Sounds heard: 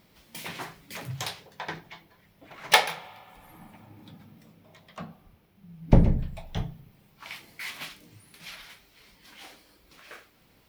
door open close, footsteps